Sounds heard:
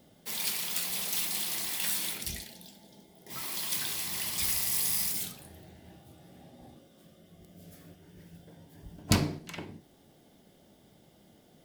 door open close, running water